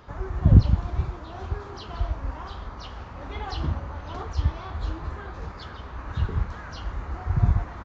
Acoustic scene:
park